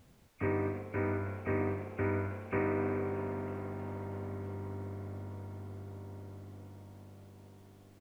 Piano Jazz Chords
music, jazz, piano